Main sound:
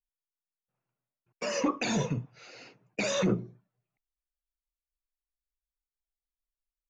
cough